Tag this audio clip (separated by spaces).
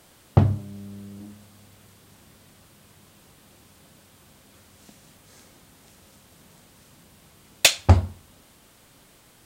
power electricity off speakers contact